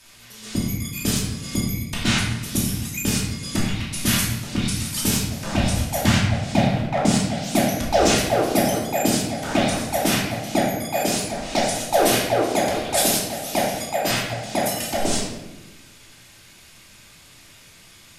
VCV Rack patch
bass, beat, dance, digital, drum, electronic, loop, modular, synth, synthesizer